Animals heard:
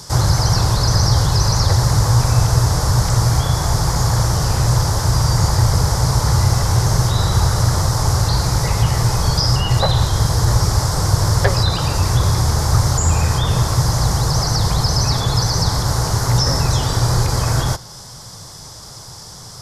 Common Yellowthroat, Eastern Towhee, Gray Catbird